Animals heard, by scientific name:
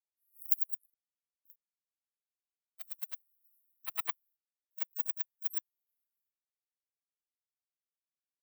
Tessellana tessellata